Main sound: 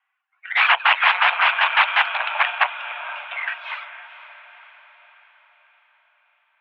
laughter